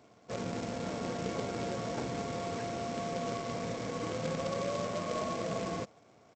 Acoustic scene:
subway